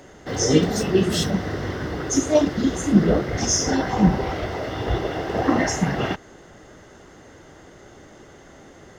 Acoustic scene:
subway